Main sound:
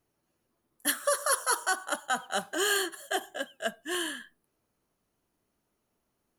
laughter